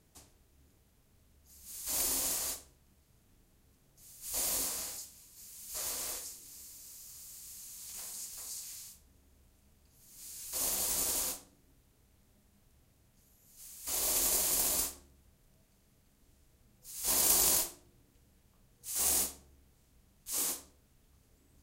Deospray Antiperspirant
spraying several times with a bottle of deodorant;
recorded in stereo (ORTF)
deo, spray